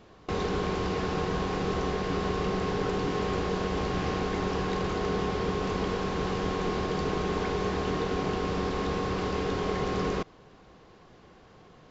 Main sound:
pump